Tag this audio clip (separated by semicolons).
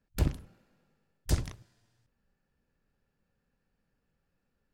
hit; punch; punches